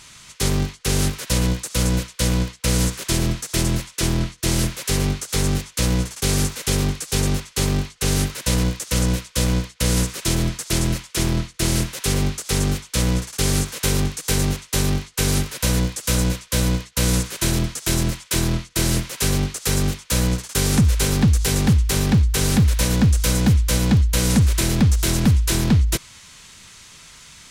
Overworld [FULL]
A full loop with video game sounding synths with modern sounding dance music. Perfect for happier exciting games. THANKS!
8bit, mario, music, sega, videogame